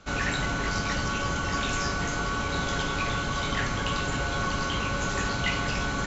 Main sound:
pump